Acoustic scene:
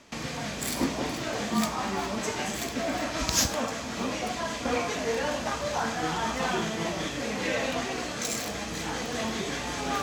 cafe